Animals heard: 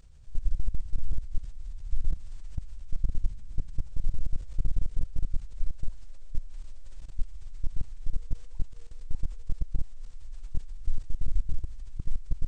Hawaiian Petrel